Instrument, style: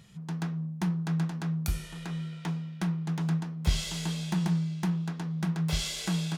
drum kit, jazz